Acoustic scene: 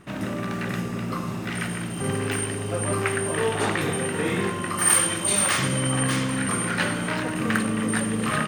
cafe